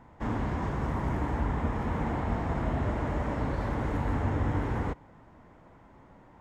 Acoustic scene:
residential area